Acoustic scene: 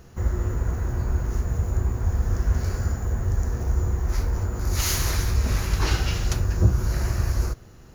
elevator